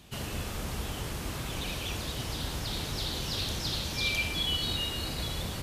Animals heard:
Hermit Thrush, Ovenbird, Red-eyed Vireo